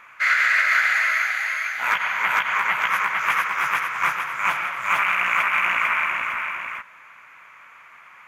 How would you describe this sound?
monster insane laugh
This sample has been made using simple Re-verb, Chorus and Delay effects intended to be a monster-like insane laughter. Hope it'll be useful. Enjoy!
alien, death, dracula, horror, insane, laugh, laughter, monster